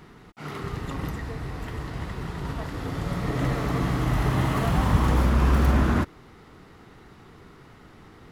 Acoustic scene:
residential area